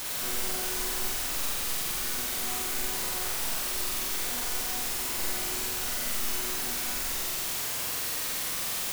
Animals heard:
Steely-vented Hummingbird